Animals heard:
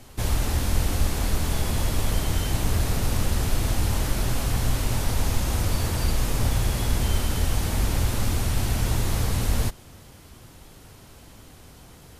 Black-capped Chickadee, Black-throated Green Warbler